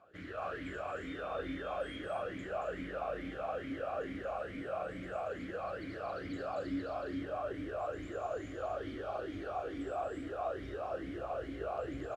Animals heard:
Black-capped Chickadee, Common Yellowthroat, Northern Cardinal, Song Sparrow